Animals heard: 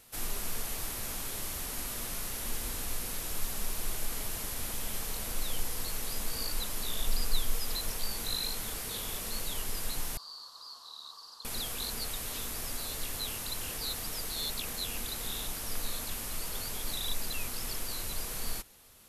Eurasian Skylark